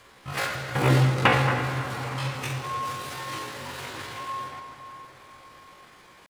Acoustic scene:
restroom